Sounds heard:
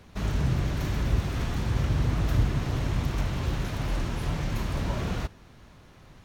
thunder, rain, water, thunderstorm